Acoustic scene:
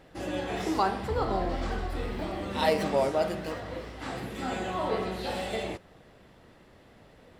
cafe